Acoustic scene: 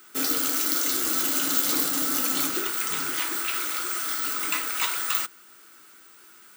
restroom